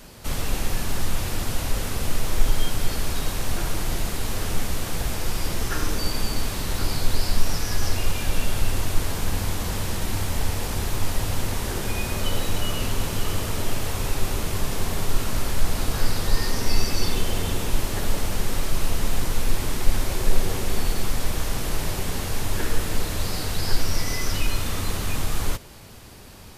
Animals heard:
Black-throated Green Warbler, Hermit Thrush, Northern Parula, Scarlet Tanager